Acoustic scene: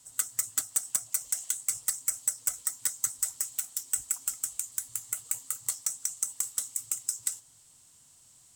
kitchen